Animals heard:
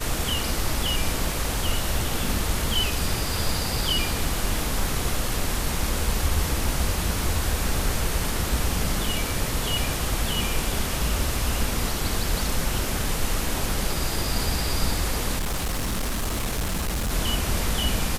American Robin, Dark-eyed Junco